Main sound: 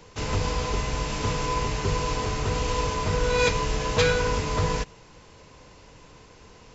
slide rail